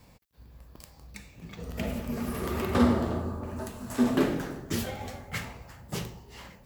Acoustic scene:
elevator